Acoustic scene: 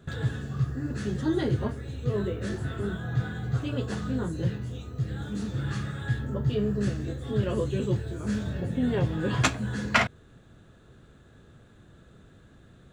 cafe